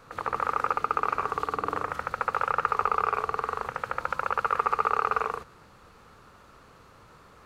Night Time outside the students Residence at a Lake